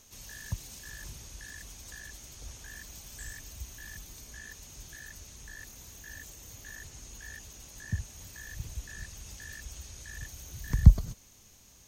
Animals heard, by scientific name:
Neocurtilla hexadactyla